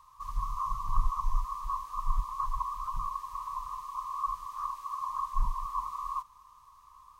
There was a giant swarm of cicadas, and I recorded them. You can hear the individual ones that are close in the background of millions of ones in the distance.